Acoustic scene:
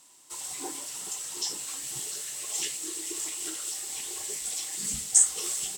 restroom